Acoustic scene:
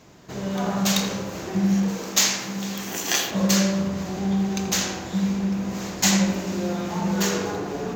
restaurant